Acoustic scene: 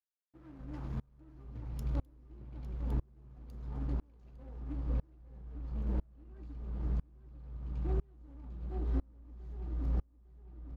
crowded indoor